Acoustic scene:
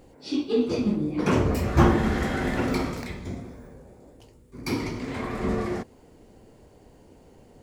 elevator